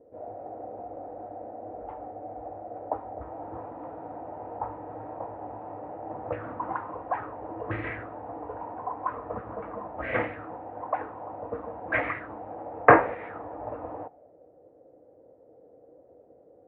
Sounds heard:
cutlery dishes, footsteps, running water, vacuum cleaner